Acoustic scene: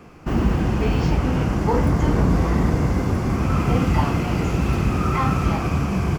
subway